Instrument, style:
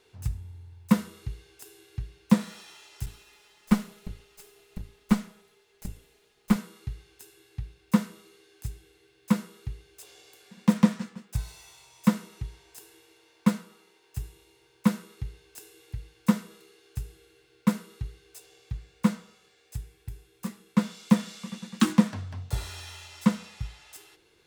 drum kit, rock